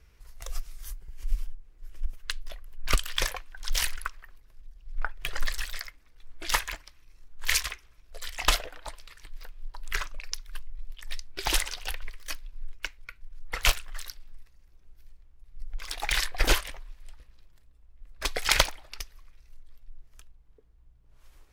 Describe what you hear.
water spritzer bottle handling water slosh
bottle, handling, water